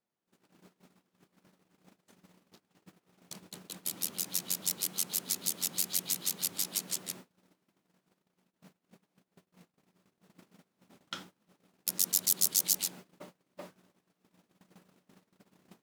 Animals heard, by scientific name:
Chorthippus vagans